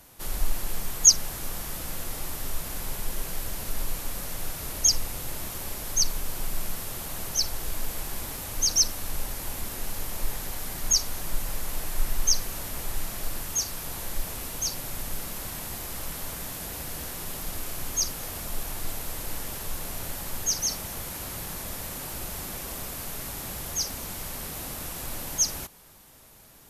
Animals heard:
American Pipit